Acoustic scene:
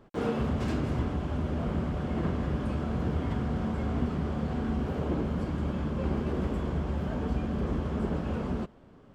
subway